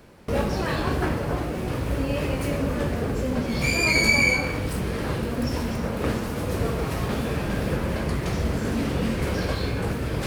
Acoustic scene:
subway station